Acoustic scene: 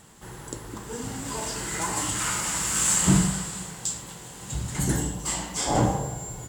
elevator